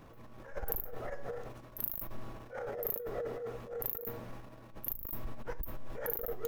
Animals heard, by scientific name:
Ancistrura nigrovittata